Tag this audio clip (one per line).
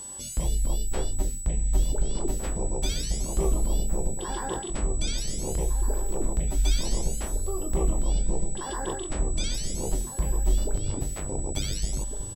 techno
rhythm
step
110
loop
Jiggerwurst
bpm
club
rock
beat
hip
Drum
jazz
edm
hydrogen
dub
rap
trap
hop
music
house